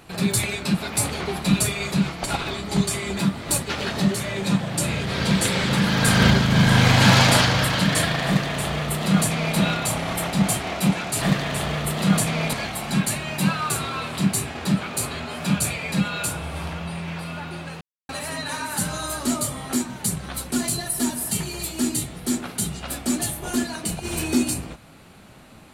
Feild record of gathered people around a popular market located in La Balanza, Lima, Perú. Recorder with a NTG-2 Rode Microphone along with a TASCAM DR 100 Mkii